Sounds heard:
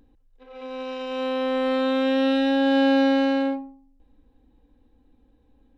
bowed string instrument, musical instrument, music